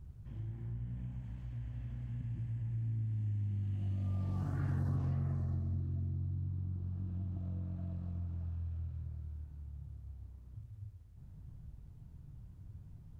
Single Motorcycle Passby
A stereo field-recording of one motorcycle passing by on a tight bend on a narrow country road. Zoom H2 front on-board mics.
motorbike, motorcycle, stereo